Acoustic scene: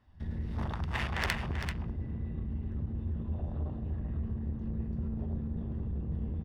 bus